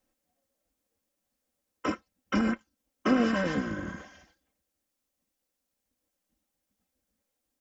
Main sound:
throat clearing